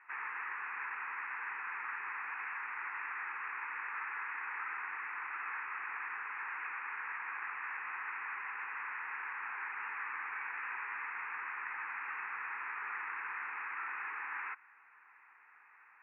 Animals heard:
Hermit Thrush, Yellow-rumped Warbler